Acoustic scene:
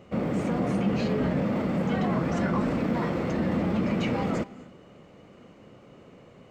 subway